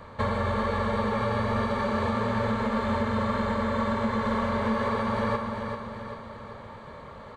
The final boss of 2020.
Brand new content after years of not bringing brand new content! This one is entirely done on software.
Plugins used for creation:
NI Kontakt 5 with Stigma by Sampletraxx, Pain Piano by Silence+Other Sounds, Chillerscapes free library by Resomonics, NI Massive, etc.
Effects: iZotope mastering plugins, Berzerk Distortion, Defacer, Guitar Rig 5, Raum, Eventide Black Hole, XCTR, stock FL Studio Reverbs and EQ's, etc.